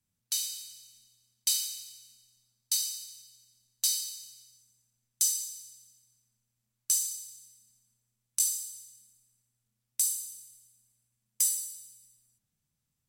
HH Open
1983 Atlantex MPC analog Drum Machine open hi hat sounds
1983, drum, hihat, mpc, open